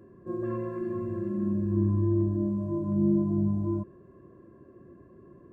relaxation music #12
Relaxation Music for multiple purposes created by using a synthesizer and recorded with Magix studio.
Like it?
atmosphere, electro, music, noise, processed, relaxation, synth